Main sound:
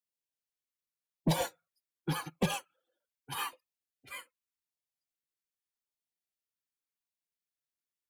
cough